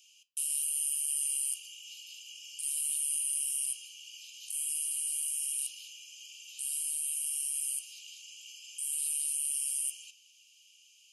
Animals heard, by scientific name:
Neoconocephalus nebrascensis